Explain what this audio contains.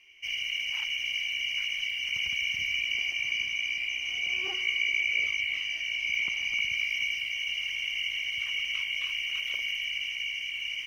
20060616.crickets.guadiamar03
a booming chorus of crickets recorded at night near Guadiamar (Doñana, South Spain), with some frogs in background. Sennheiser ME62 > Shure FP24 > iRiver H120 (rockbox)/ un coro atronador de grillos grabado por la noche cerca del Guadiamar (Doñana), con algunas ranas al fondo
crickets, ear-to-the-earth, field-recording, insect, nature, night, summer